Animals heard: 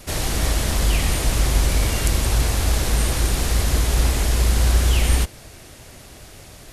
Veery